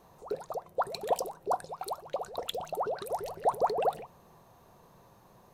running water bubbles-02
many bubbles made with air-filled bottle
under water of a sink
this one has smaller and continuous bubbles
recorded with sony MD recorder and stereo microphone
bubbles, environmental-sounds-research, running